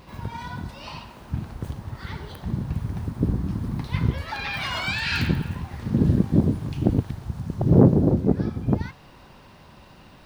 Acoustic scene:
residential area